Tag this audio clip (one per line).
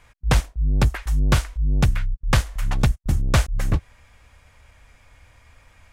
120bpm
acid
beat
b-line
break
dance
electronic
loop
tune